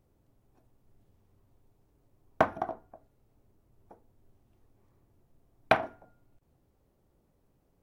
setting down glass cup
cup, down, glass, setting